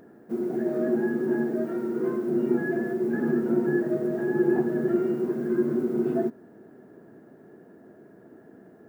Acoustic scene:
subway